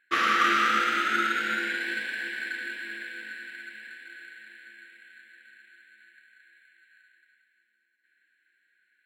Transition,pitch-shift,distortion,positive
I created this sound to create an anime like effect with a shimmering like quality. I used FL Studio and some pith and reverb plugins to get this effect.
abstract, transition, future, woosh, fx, sound, sci-fi, effect, sound-design, reverb, sfx, soundeffect